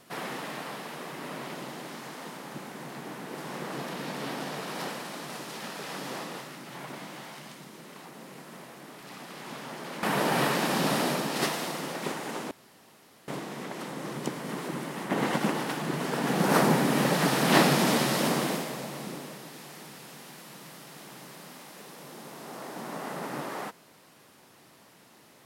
Atlantic waves at sandy beach , ondas do mar na praia, Wellen am Strand
Just waves at the beach.
waves, surf, seaside, wave, Sand, Stereo, shore, breaking-waves, coast, Strand, water, Wellen, ondas, Atlantik, Sandstrand, areia, atlantic, praia, sea, ocean, beach